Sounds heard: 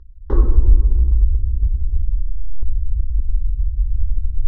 boom, explosion